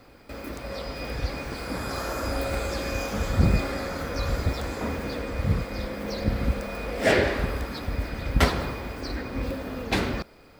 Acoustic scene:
residential area